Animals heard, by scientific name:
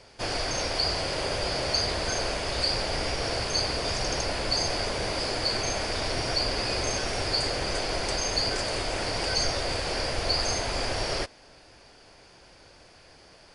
Adenomera marmorata, Leptodactylus notoaktites